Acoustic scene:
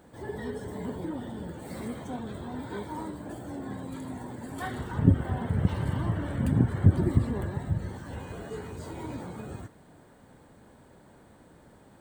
residential area